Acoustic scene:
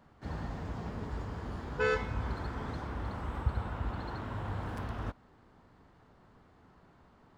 residential area